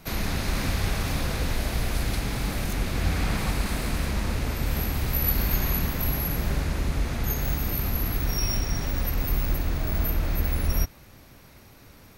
Fire truck going by on a city street. Stereo binaural.
binaural, city, downtown, engine, fire, stereo, street, traffic, truck